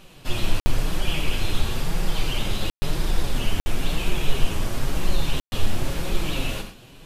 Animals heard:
Red-eyed Vireo